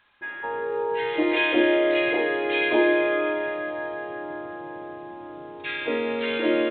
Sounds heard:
harp, musical instrument, music